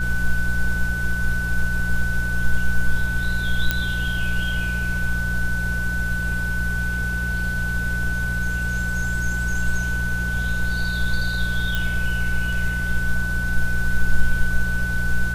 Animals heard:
Black-and-white Warbler, Red-eyed Vireo, Veery